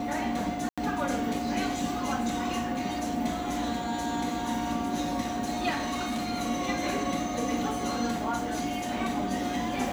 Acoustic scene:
cafe